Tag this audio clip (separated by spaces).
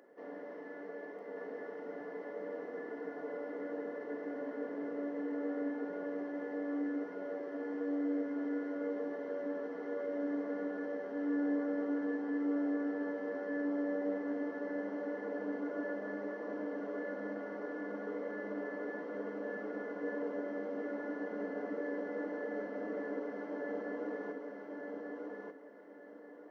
background drone industrial multisample soundscape